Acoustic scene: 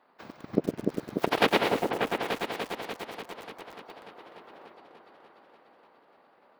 residential area